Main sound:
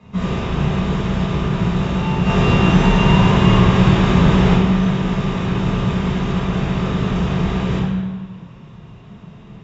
pump